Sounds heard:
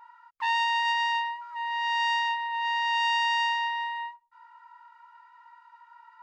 trumpet, brass instrument, musical instrument, music